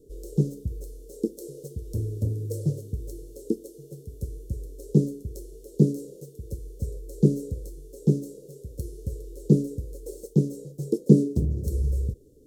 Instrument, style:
drum kit, afrocuban